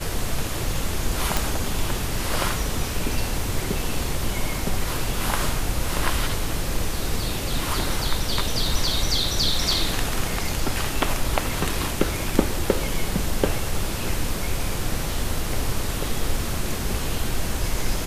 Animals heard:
American Robin, Black-and-white Warbler, Ovenbird